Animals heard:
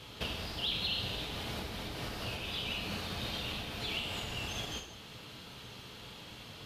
Black-and-white Warbler, Red-eyed Vireo